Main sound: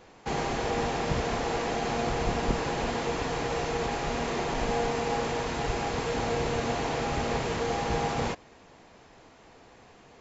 fan